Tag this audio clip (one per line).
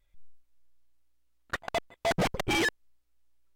rythmic-distortion
glitch
murderbreak
coleco
core
bending
circuit-bent
just-plain-mental
experimental